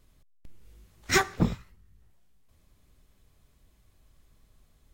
jumping "hop!" sound!
Toon voice saying "hop" as he/she jumps and lands on the floor
alehop, cartoon, effort, hop, jump, Jumping, landing, sound, toon